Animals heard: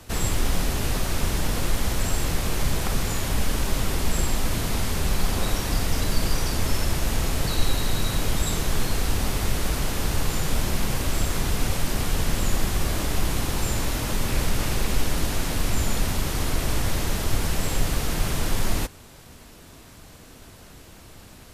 Brown Creeper, Winter Wren